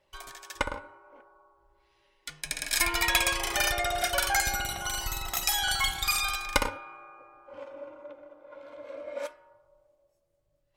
Horror Harp
Multiple sounds of a modified auto-harp with bowed effects. Utilizing time-based effects such as reverb, and delay can turn this into a creepy atmospheric layer.